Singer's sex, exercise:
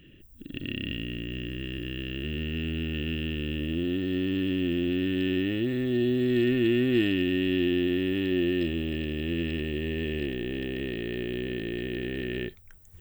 male, arpeggios